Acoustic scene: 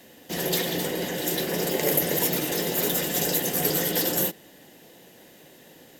restroom